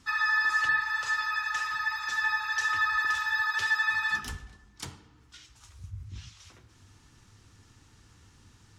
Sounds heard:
bell ringing, door open close, footsteps